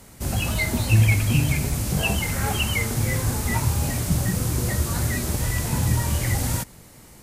zoo amazonwalk
Walking through the Miami Metro Zoo with Olympus DS-40 and Sony ECMDS70P. Walking through the Amazon exhibit.
animals, field-recording, zoo